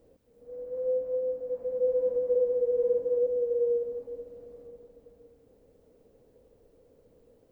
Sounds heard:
wind